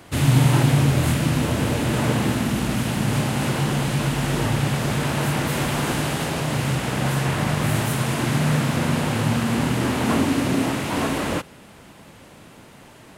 The sounds of a self-service car wash.
field, nature, industrial, recording, water